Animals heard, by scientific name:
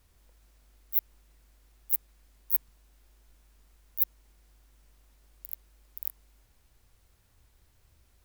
Phaneroptera nana